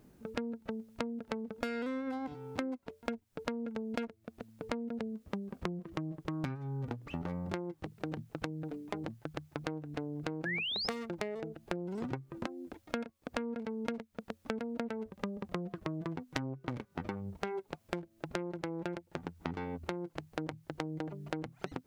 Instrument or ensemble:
acoustic guitar